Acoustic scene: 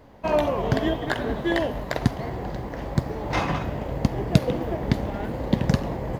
park